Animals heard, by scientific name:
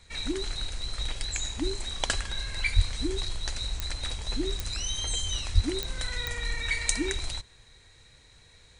Adenomera diptyx, Leptodactylus labyrinthicus, Physalaemus albonotatus